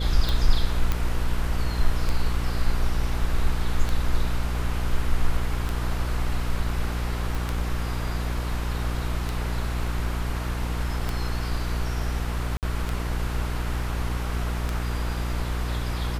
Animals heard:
Black-throated Blue Warbler, Black-throated Green Warbler, Ovenbird